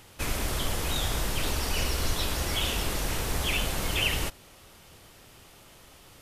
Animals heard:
American Robin, Hermit Warbler, Western Tanager